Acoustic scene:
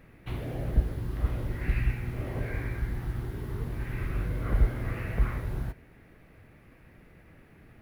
elevator